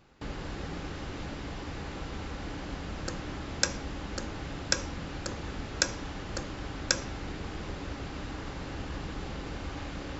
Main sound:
valve